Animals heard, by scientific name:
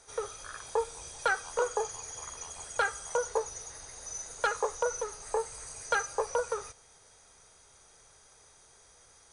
Boana faber, Phyllomedusa distincta